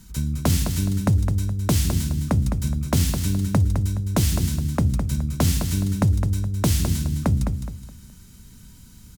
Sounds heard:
bass guitar, guitar, plucked string instrument, musical instrument, music